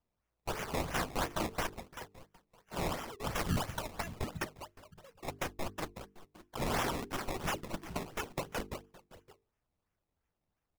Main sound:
laughter